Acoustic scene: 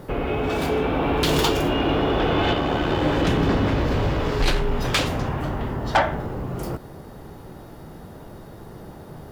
kitchen